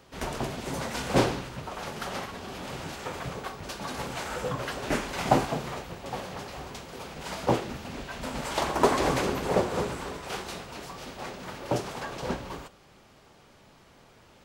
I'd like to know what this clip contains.
Detailed sound in the end of bowling lanes.
bowling, bowling-lanes, bowling-machine, pub